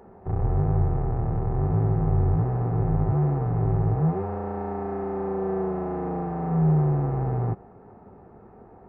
A dragster idling and then revving (synthetic).
Click here to animate this sound!